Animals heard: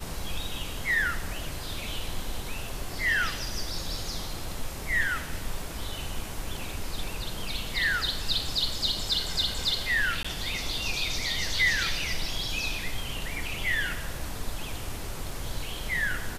Chestnut-sided Warbler, Ovenbird, Red-eyed Vireo, Rose-breasted Grosbeak, Scarlet Tanager, Veery